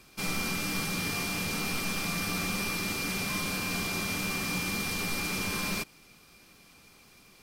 Condenser Pumps with Bell
Noise created by high-speed impellers that move hot water into condenser fountains at a cooling plant.
condenser, cooling, hum, humming, industrial, machine, machinery, mechanical, motor